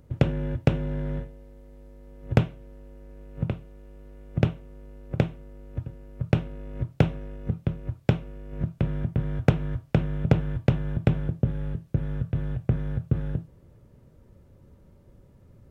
You can get some surprisingly cool sounds just from touching a stereo minijack with your fingers. It was hooked up to an amplifier, and the output from the speakers was recorded on my minidisc with a small mic. This is a long sample but there is a lot of variation in the sounds, have a look around. Mono.